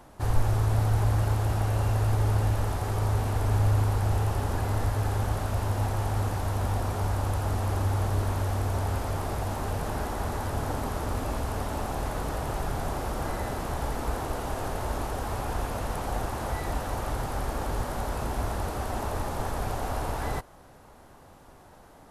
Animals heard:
Ring-billed Gull